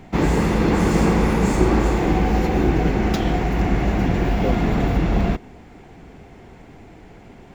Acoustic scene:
subway